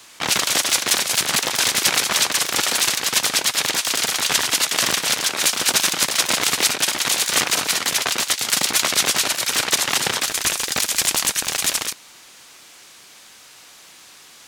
Mechanical, transformation, Clicks, mechanism, press, gear, long effect.